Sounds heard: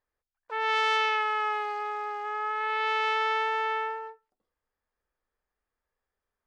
trumpet, brass instrument, musical instrument, music